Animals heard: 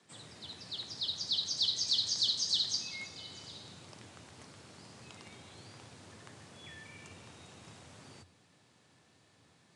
Eastern Wood pewee, Ovenbird, White-throated Sparrow, Wood Thrush